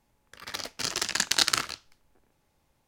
This is from a library of sounds I call "PET Sounds", after the plastic material PET that's mainly used for water bottles. This library contains various sounds/loops created by using waste plastic in an attempt to give this noxious material at least some useful purpose by acoustically "upcycling" it.
waste, ecology, plastic